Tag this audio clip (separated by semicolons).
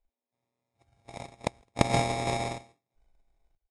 Gulg; shotgun-mic; Slirpping; universal-audio